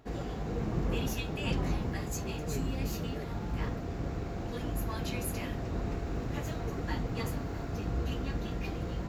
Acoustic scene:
subway